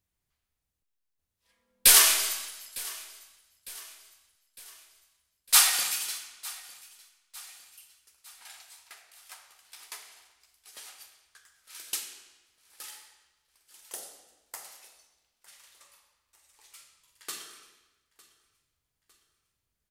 Break Mirror003
44.1/16bit, Breaks huge mirrors.